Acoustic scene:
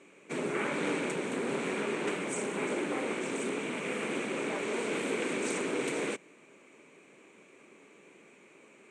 subway station